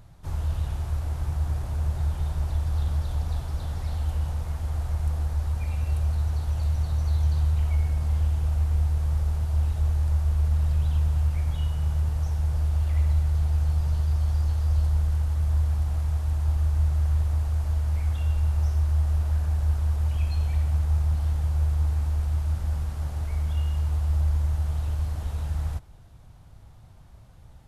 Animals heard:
Gray Catbird, Ovenbird